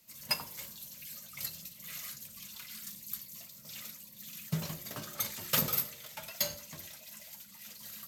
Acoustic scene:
kitchen